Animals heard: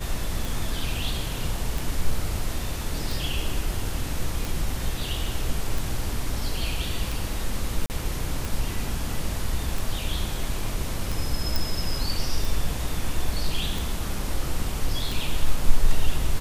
Black-throated Green Warbler, Blue Jay, Red-eyed Vireo